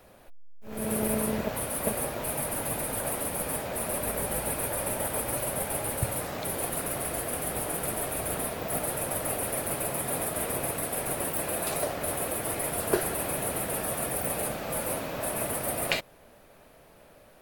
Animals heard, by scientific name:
Tettigonia viridissima